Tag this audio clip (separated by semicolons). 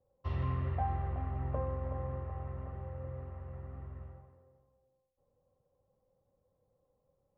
computer; jingle; music; start-up; startup